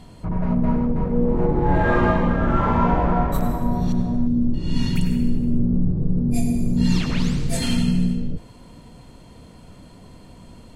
Uses 5 parts: 1 that plays an excerpt of the sample at different
pitches with no other modification, another that plays different short
chopped pieces of the sample, and three scratches of the sample.
Similar spooky sound the the original sample.
creepy, scary, spooky